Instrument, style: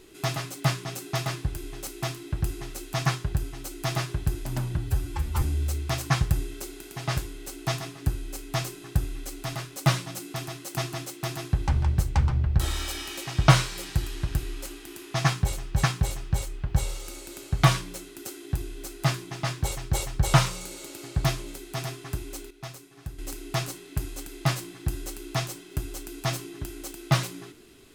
drum kit, jazz